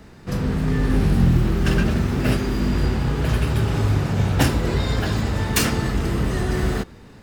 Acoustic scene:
street